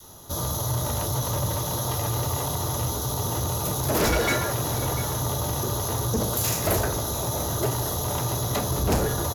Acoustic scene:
kitchen